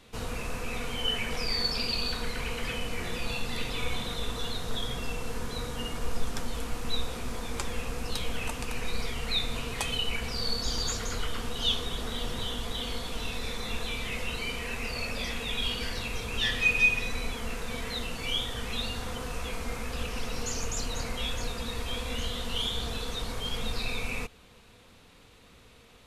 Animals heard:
Iiwi, Red-billed Leiothrix, Warbling White-eye